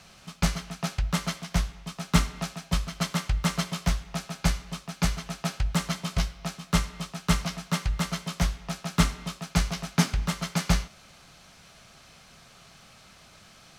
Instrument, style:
drum kit, rock